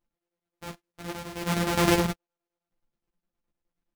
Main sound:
insect buzz